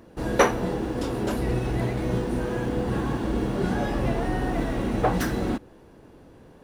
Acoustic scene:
cafe